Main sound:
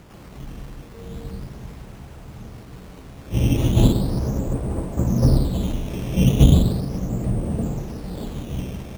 thunder